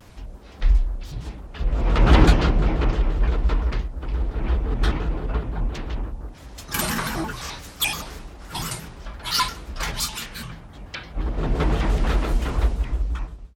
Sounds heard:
footsteps, wardrobe drawer open close